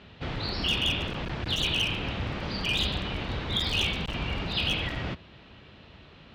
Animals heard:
Red-eyed Vireo